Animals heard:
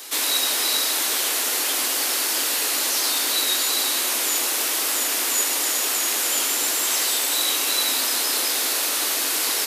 Golden-crowned Kinglet, Mountain Chickadee, Western Tanager, Yellow-rumped Warbler